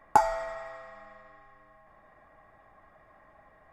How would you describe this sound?
This cymbal was recorded in an old session I found from my time at University. I believe the microphone was a AKG 414. Recorded in a studio environment.
perc, splash, percussion, cymbal